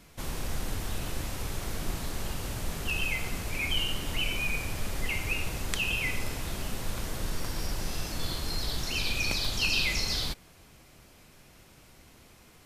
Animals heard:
American Robin, Black-throated Green Warbler, Ovenbird